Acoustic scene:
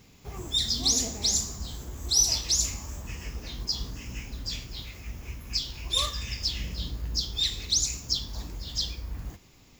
park